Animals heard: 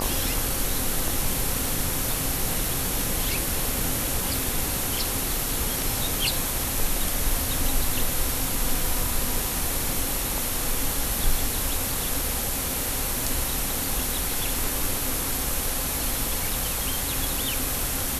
Hawaii Amakihi, House Finch